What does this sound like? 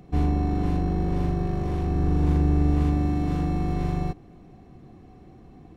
precession demo 1
60 seconds drone made with "precession", a drone generator I'm building with reaktor.
reaktor, electronic, drone